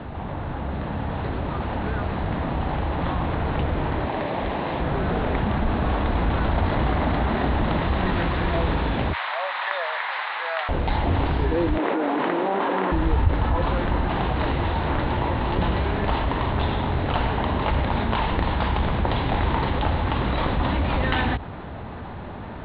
Pague, Staro Mesto, City Center part.2
Prague city center recorded with Zoom H-1 on 21th December 2013.
praha, mesto, december, noise, markt, voice, prag, old, prague, city, atmosphere, staro, conversation, ambiance, town, tourists, ambience, walking, ambient, christmas, people, field-recording, center, street